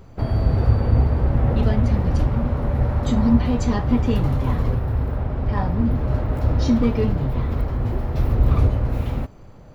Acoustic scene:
bus